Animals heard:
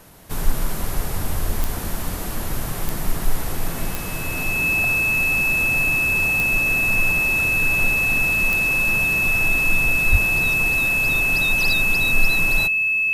American Pipit